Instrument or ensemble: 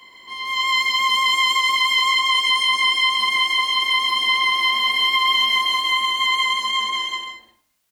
viola